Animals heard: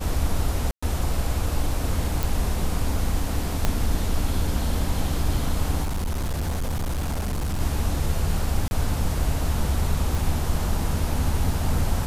Ovenbird